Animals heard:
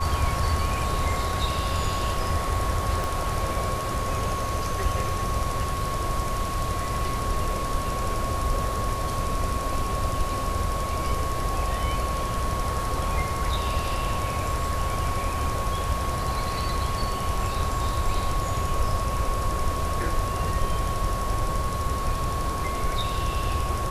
American Robin, Red-winged Blackbird, Song Sparrow